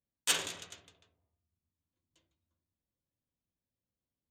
throwing pebbles onto metal08
Contact mic on a large metal storage box. Dropping handfuls of pebbles onto the box.
clack, clacking, contact-mic, gravel, impact, metal, metallic, pebble, pebbles, percussion, percussive, piezo, rocks, rubble, stone, stones, tap, tapping